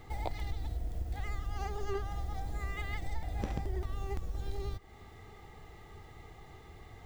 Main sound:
mosquito